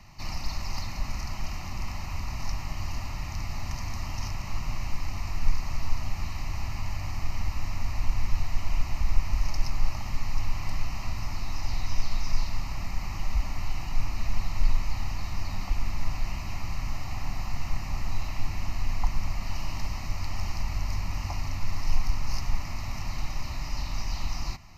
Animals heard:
Ovenbird